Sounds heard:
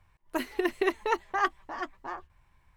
laughter, human voice